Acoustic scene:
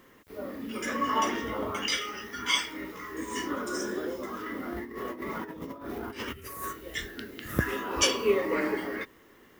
restaurant